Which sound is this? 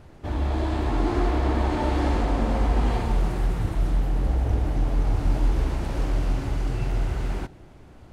The sound of a bunch of cars and trucks driving by on a busy street. A door opens periodically nearby. Extremely loopable. (Sorry about that, by the way. I had to disguise it with a car-door opening. you can work on that if you want to.)
field-recording, automobiles, horseless-carridges, loop, cars, trucks, noise